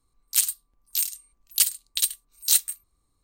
Shuffling some coins